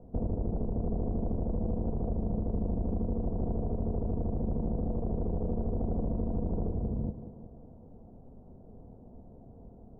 alien scouts001
Electronic loops and noise for your next science fiction masterpiece.